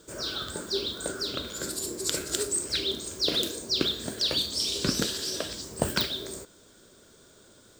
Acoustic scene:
park